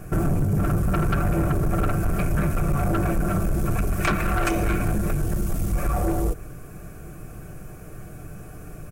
tower-guy-01 2007-09-15
Part one - Piezoelectric contact transducer secured to a stranded cable guy wire supporting a radio tower. The guy wire is probably 100-150 feet long, tower is about 250 feet high. You will hear sounds traveling through the long steel elements of the wire and also the tower as well. There a strobe light on the very top of this tower. When it flashes, it makes small, mechanical noise that travels through the entire tower and all the guy wires. You can hear this as a 'pinging' sound. I also plucked the guy wire like a guitar string. This is how they made the famous sound effect in Star Wars. Since Steel is a dispersive medium, the sounds start high in frequency and then fall to low frequency. Piezo element directly connected to line input (Not mic input) of a Marantz PMD660
guy-wire, piezoelectric, tower